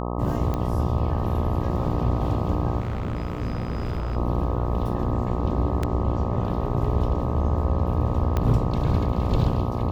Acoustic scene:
bus